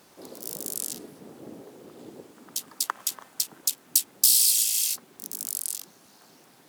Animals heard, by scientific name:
Arcyptera tornosi